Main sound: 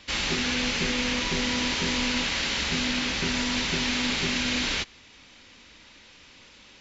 slide rail